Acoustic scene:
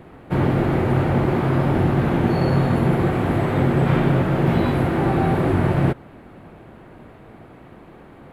elevator